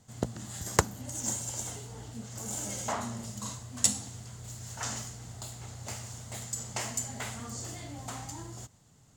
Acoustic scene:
restaurant